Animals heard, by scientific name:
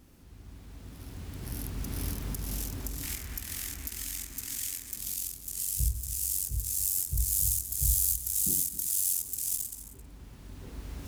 Chorthippus mollis